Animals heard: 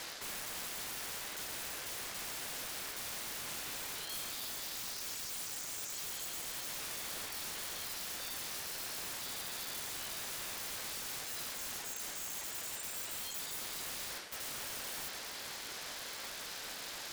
Black-throated Blue Warbler, Golden-crowned Kinglet, Northern Parula, Winter Wren